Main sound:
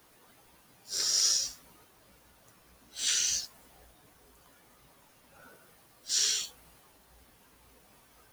sneeze